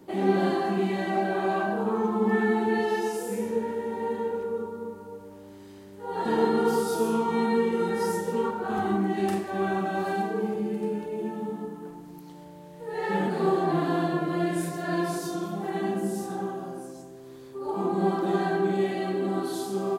Canto monjas monasterio de Quilvo Chile
canto, Chile, Gregorian, hermanas, monasterio, monjas, quilo, singers